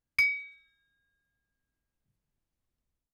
Sample pack of an Indonesian toy gamelan metallophone recorded with Zoom H1.
metallophone, metallic, gamelan, percussion, percussive, hit, metal